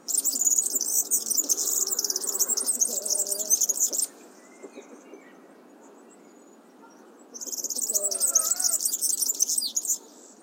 serin singing (thank you reinsamba), unprocessed. The bird perched so close to the microphone it nearly overloaded the recording. There are some soft sounds of hens in background/ un verdecillo cantando (gracias reinsamba), posado tan cerca del microfono que casi lo saturó. Suenan bajito una gallinas también